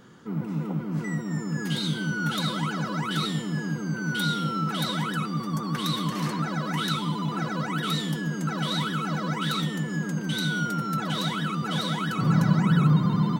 Galaxian Arcade Game
Sounds of Galaxian game.
UPD: changed the name, it was previously called Space Invaders by a mistake